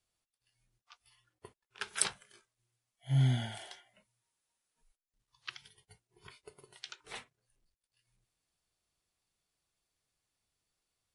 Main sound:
speech